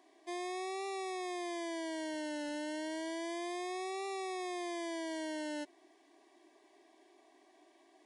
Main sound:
crying